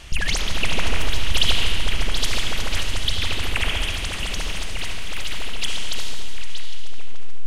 Heavily processed VST synth sounds using various filters, delays, flangers, chorus and reverb.